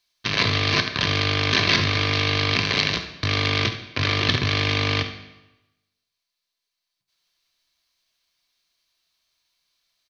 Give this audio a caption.
Guitar Hum with Plasma Pedal
Hum of Plugging in an electric guitar with distortion from a plasma pedal - this thing is awesome. more sounds to come.